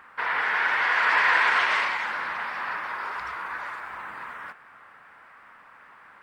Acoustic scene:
street